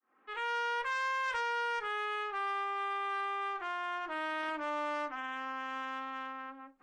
Trumpet - B natural minor - bad-tempo
Part of the Good-sounds dataset of monophonic instrumental sounds.
instrument::trumpet
note::B
good-sounds-id::7397
mode::natural minor
Intentionally played as an example of bad-tempo